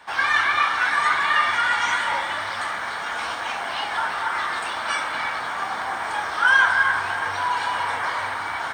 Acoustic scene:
residential area